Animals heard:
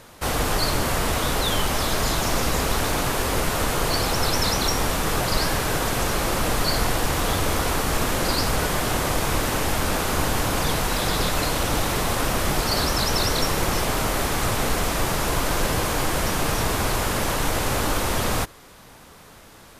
Dusky Flycatcher, MacGillivray's Warbler